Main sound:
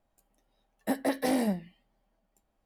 throat clearing